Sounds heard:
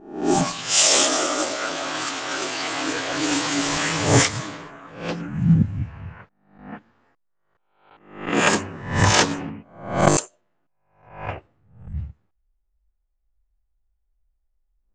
door open close, footsteps, toilet flushing